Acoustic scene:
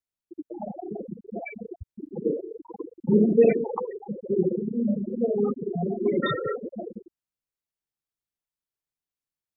crowded indoor